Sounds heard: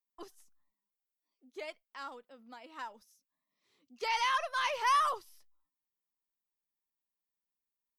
yell, shout, human voice